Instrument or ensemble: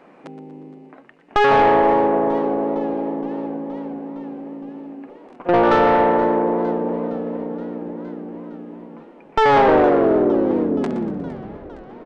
electric guitar